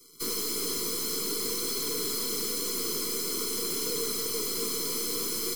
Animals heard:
Yellow-rumped Warbler